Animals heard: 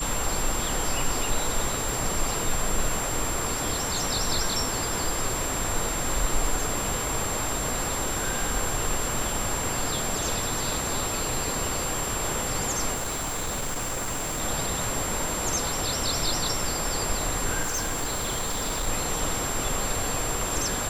Green-tailed Towhee, MacGillivray's Warbler, Mountain Chickadee, Mountain Quail